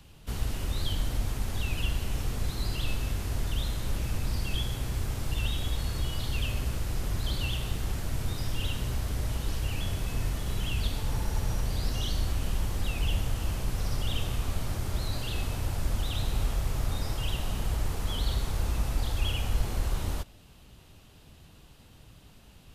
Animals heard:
Black-throated Green Warbler, Hairy Woodpecker, Hermit Thrush, Red-eyed Vireo